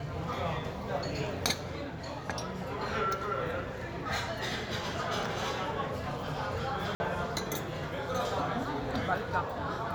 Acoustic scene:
restaurant